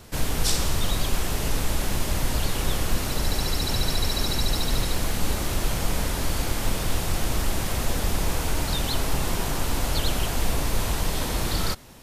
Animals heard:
Ovenbird, Pine Warbler, Red-eyed Vireo